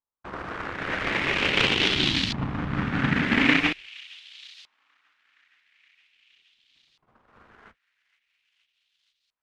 03 barreau bunker space echo reverse
strange sound design. Second step of processing of the bunker bar sample in Ableton. reversed the previous sample and maybe (but I don't think so) added some effects.